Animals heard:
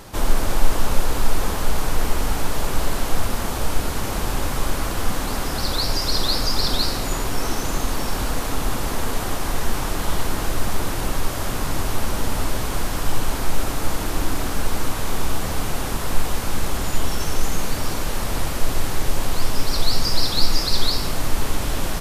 Brown Creeper, Common Yellowthroat